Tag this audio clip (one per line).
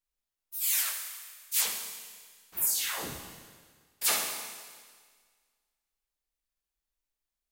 power
fast
speed
science-fiction
sci-fi
powerdown
weapon
game-design
poweron
poweroff
speedup
change
laser
slowdown
lazer
fantasy
turn-on
slow
star-wars
star-trek
levelup
lazor
powerup